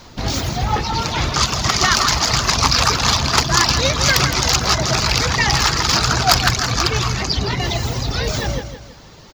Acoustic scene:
park